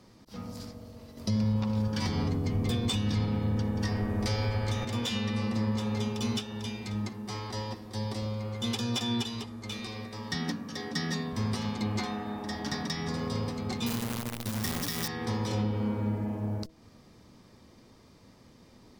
Guitar Strings (1)
acoustics, Guitar, Strings